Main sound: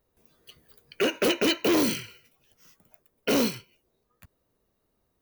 throat clearing